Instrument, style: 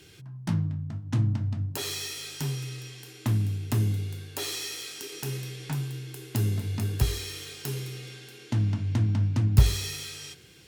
drum kit, rock